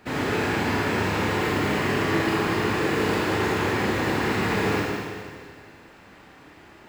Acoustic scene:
subway station